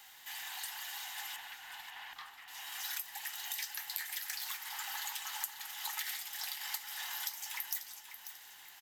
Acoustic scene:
restroom